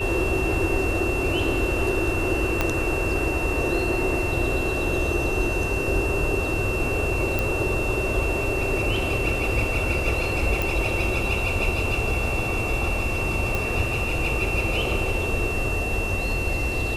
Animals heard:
Great Crested Flycatcher, Northern Flicker